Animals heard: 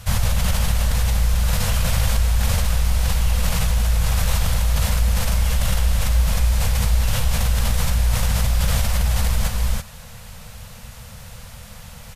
Red-eyed Vireo